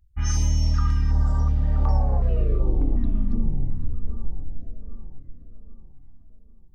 An ending of my unused old record. Can imitate stop of some machine, etc..
effect, ending, fx, stop